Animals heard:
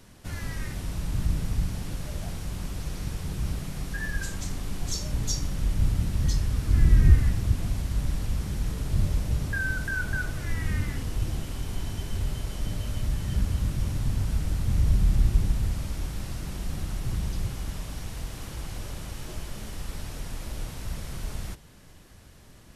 Cabanis's Wren, Long-tailed Manakin